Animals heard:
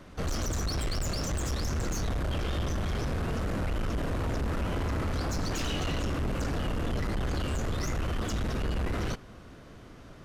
Rufous-capped Warbler